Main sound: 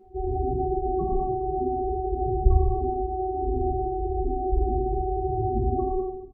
fan